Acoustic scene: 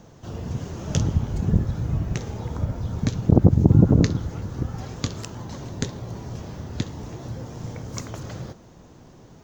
park